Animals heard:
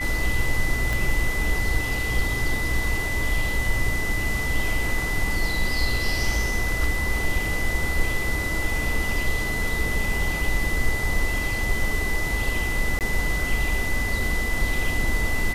Black-throated Blue Warbler, Red-eyed Vireo